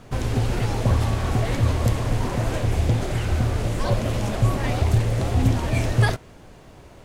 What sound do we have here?
Drum Ambience
AMBIANCE WITH HAND DRUMS IN THE DISTANCE (HIPPIES)!!Recordings made at Barton Springs,a large naturally occurring swimming hole in Austin Texas. Stereo recording made with 2 omni lav mics (radio Shack) into a minidisc. transfered via tascam dm24 to computer for editing.
ambience, atmosphere, city, field-recording, human, pool, swimming, water